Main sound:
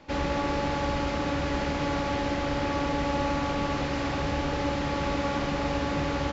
fan